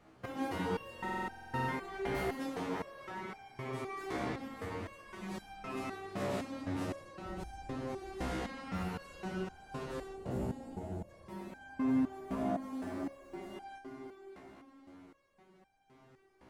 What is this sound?
Tuning at Couch
Tuning from two bands rehearsing at the Couch building, which hosts the School of Music at Georgia Tech, Atlanta, GA, USA. Recorded from the corridor of the second floor while two bands in two different rooms are rehearsing with their doors open. Recorded on November 3, 2016, with a Zoom H1 Handy Recorder.
dissonance, field-recording